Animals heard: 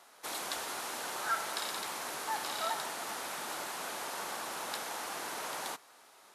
Canada Goose